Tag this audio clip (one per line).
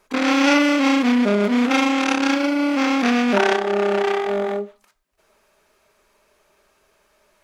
blues
smith
howie